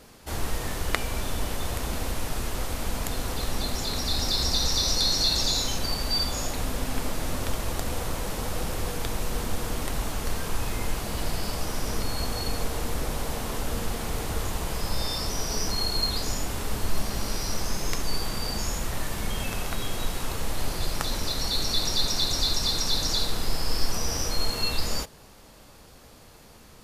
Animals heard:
Black-throated Green Warbler, Hermit Thrush, Ovenbird